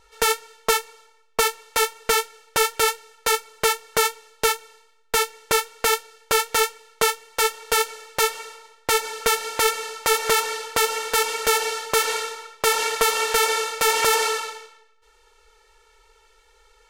Lead Synth A
Dirty Dutch lead synth sound, 128 BPM
Dutch, afrojack, dirty, electro, house, lead, synth